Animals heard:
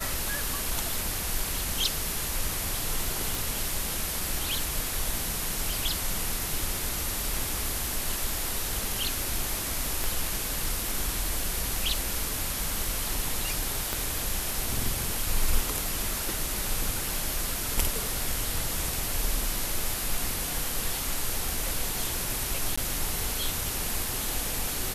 Erckel's Francolin, Hawaii Amakihi, House Finch